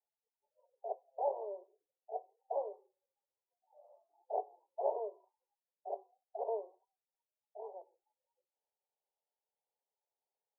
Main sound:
throat clearing